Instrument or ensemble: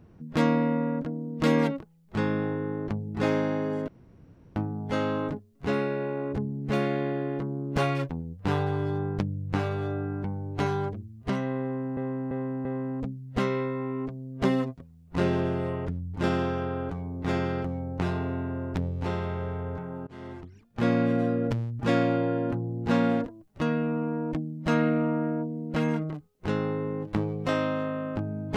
acoustic guitar